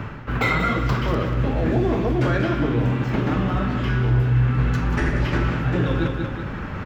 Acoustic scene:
cafe